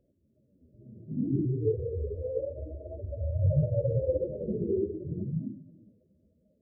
underwater wailing
fi, hydrophone, sci, sea, sink, underwater, wailing, washbasin, washbowl, water